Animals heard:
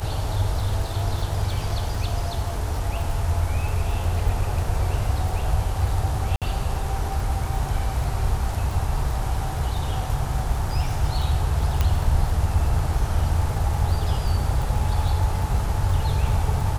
Great Crested Flycatcher, Ovenbird, Red-eyed Vireo